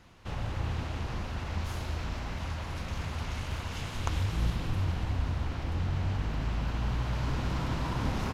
Tramway arrives on station on busy street